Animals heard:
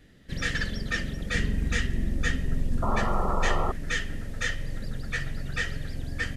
Erckel's Francolin, Hawaii Amakihi